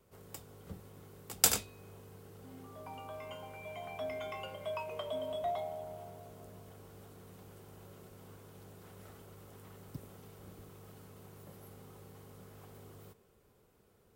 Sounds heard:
footsteps, phone ringing